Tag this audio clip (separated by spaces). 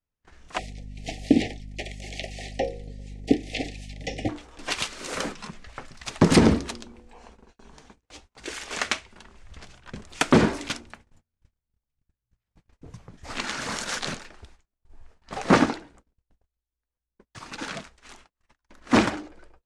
boxes cardboard down pickup put